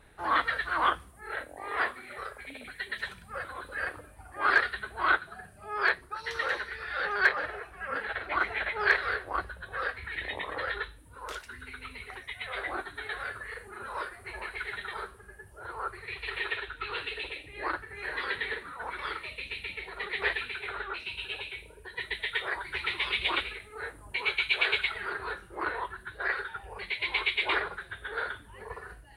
concert of frogs in a pond